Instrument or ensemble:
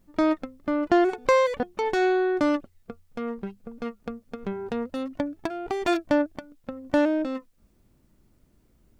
acoustic guitar